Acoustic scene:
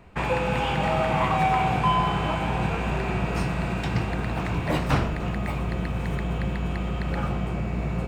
subway